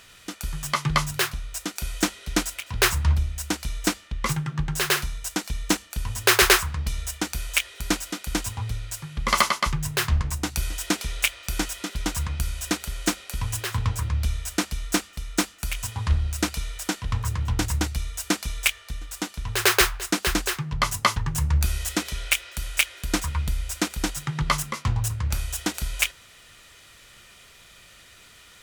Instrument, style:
drum kit, latin